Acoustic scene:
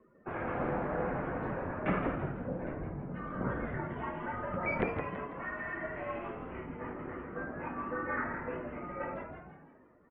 elevator